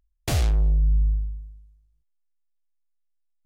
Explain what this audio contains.
hardstyle kick 1
A hard hardstyle kick
hardstyle, punch, nu-style, kick, tok